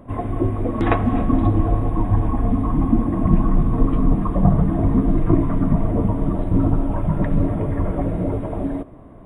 Under Water Echo (Water SFX remixed)
This is a echo version of "Under Water (Water SFX remixed)" and it's without the added deep drain sound in it. Hope this sounds good!